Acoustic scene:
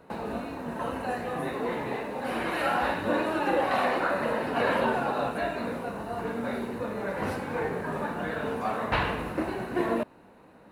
cafe